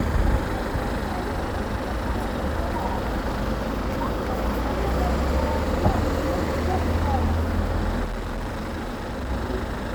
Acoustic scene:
street